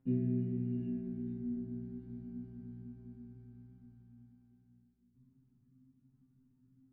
String 5 of an old beat up found in my closet.